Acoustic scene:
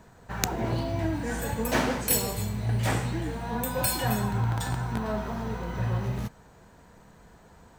restaurant